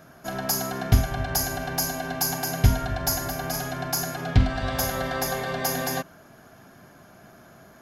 A short segment of music with a decidedly Egyptian theme to it. Has a very fast tempo as it was created for an endless runner game.
egyptian, themesong, arabian, music